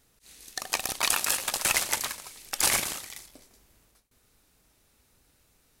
rs polystyrene handling 07
A session to test out my new Shure Motiv MV88. All recordings are of a bowl of polystyrene packing peanuts.
beads, packaging, packing, polystyrene, peanuts, S